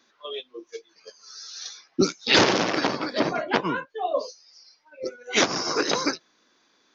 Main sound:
cough